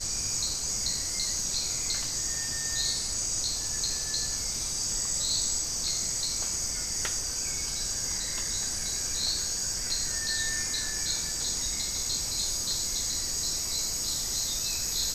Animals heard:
Cinereous Tinamou, Hauxwell's Thrush